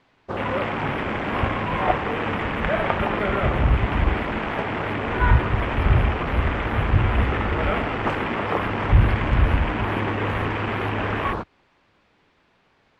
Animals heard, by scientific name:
Atrapsalta encaustica